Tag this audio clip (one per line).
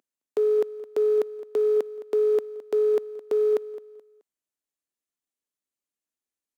busy
occupied
cellphone
phone
telephone
ton
dial
reserved
freizeichen
dialtone
besetzt
hand
moblie
telefon
mobilephone
note
tone
mobile-phone